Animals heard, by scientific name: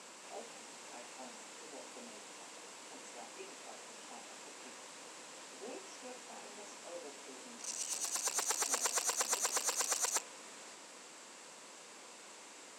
Parnassiana chelmos